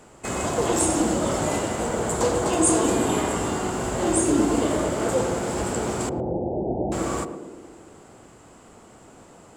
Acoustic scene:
subway station